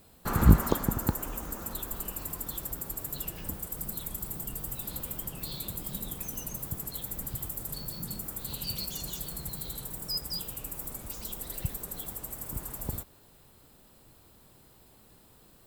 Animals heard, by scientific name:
Tettigettalna argentata